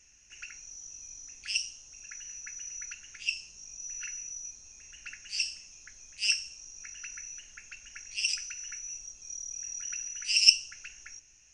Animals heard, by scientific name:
Dendropsophus minutus, Leptodactylus podicipinus